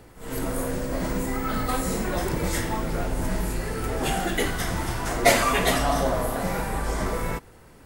American bar in London at lunch time. Recorded with a mike attached to an ipod.